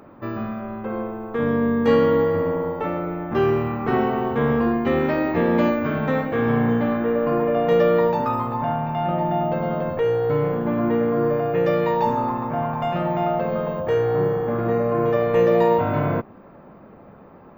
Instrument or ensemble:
solo piano